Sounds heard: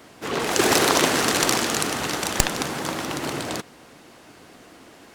bird, wild animals, animal